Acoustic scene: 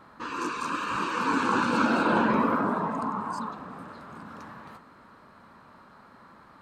street